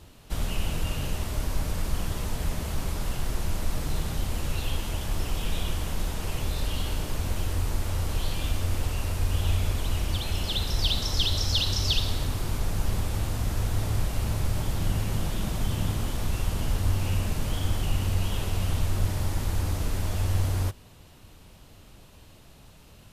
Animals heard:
Ovenbird, Red-eyed Vireo, Scarlet Tanager